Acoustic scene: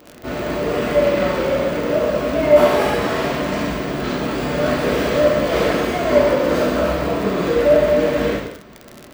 restaurant